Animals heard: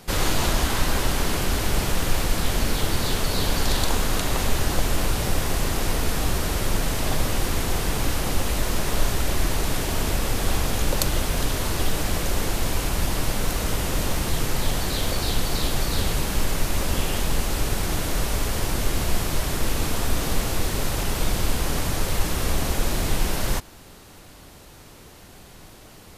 Ovenbird, Red-eyed Vireo